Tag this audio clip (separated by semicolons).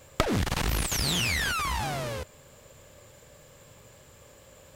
sidestick; tr-8; future-retro-xs; metasonix-f1; symetrix-501; tube